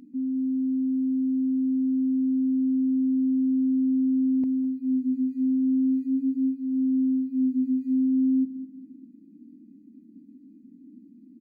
GUERARD Karl 2012 13 son1
//////// Made using Audacity (only):
Generate a C sound (frequency : 261,6 Hz, amplitude : 0.8 time: 10sec)
Apply cross fade in
Apply a phaser on the second part (5s to 10s) : 9 phases , 128 to 136, -20db to -24db
Amplification to delete saturation : -2db
//////// Typologie: Continu variÈ (V)
(début en tant que continue tonique (N) )
////// Morphologie:
- Masse: son seul
- timbre harmonique: riche, tournant et rythmé
- Grain: assez lisse avec une légère saturation des aigu sur la partie phaser
- Allure: stable au debut vibrante et tenu sur la fin, rythme régulier.
- Attaque: l'attaque est crescendo
C, Audacity, sound